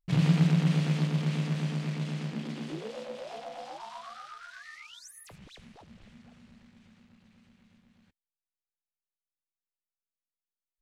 long sweep up fx 6
long sweep up fx usefull for film music or sound design. Made with the synth Massive, processed in ableton live.
Enjoy my little fellows
ambient, strange, sci-fi, tension, synth, pad, up, sfx, noise, uplifter, sound-design, effect, electronic, white, long, atmosphere, fx, sweep